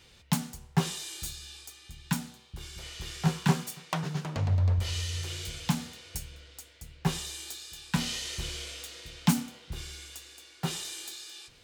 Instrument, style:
drum kit, hiphop